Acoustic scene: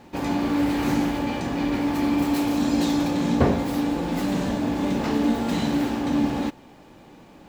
cafe